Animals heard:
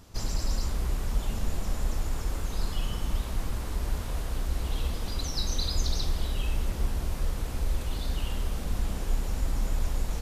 Black-and-white Warbler, Canada Warbler, Nashville Warbler, Red-eyed Vireo